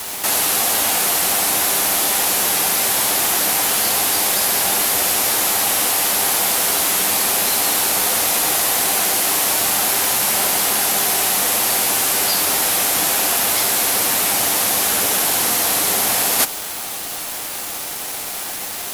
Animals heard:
Hawaii Amakihi